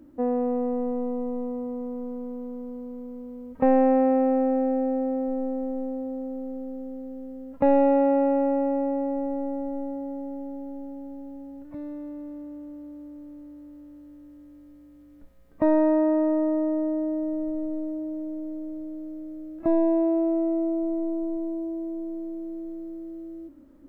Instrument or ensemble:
electric guitar